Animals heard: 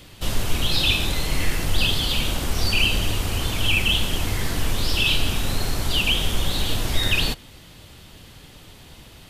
Eastern Wood pewee, Red-eyed Vireo